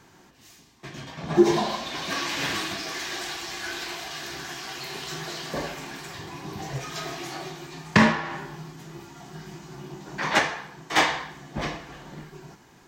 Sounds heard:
door open close, toilet flushing